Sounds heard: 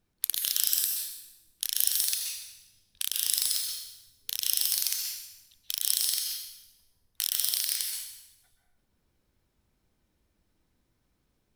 ratchet and pawl, mechanisms